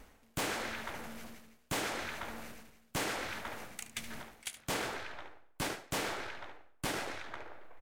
three shots and reload
Three gunshots, then reload and another four shots.
shot, boom, bangs, series, reload